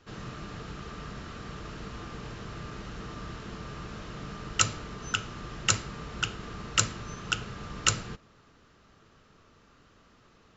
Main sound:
valve